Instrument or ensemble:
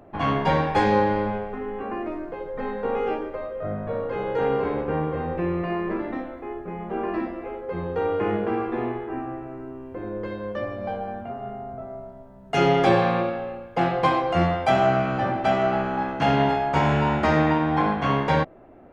solo piano